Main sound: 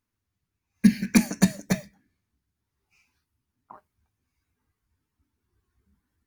cough